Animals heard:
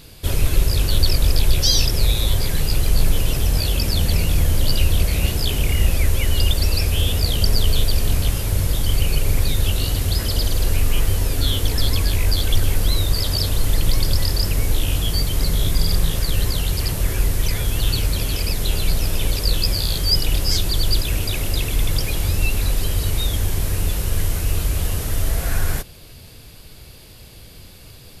Erckel's Francolin, Eurasian Skylark, Hawaii Amakihi